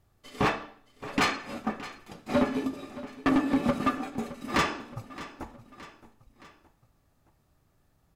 Toilet Water Tank Cover
Moving the toilet's water tank cover
drain, poop, restroom, washroom, water, WC